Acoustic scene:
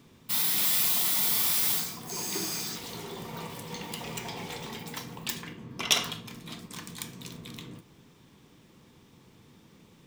restroom